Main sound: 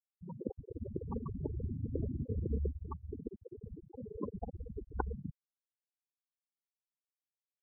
rain